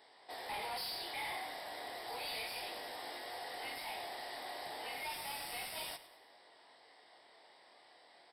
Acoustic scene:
subway